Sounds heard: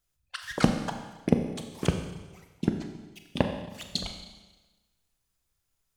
squeak, walk and footsteps